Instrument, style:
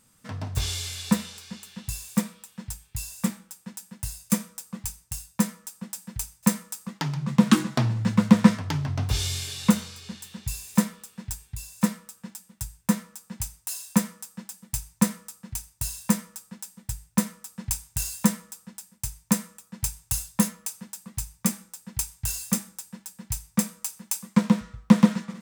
drum kit, funk